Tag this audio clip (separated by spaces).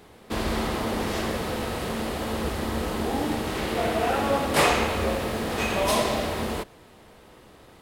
factory city background ambiance ambient ambience atmosphere soundscape field-recording interior metal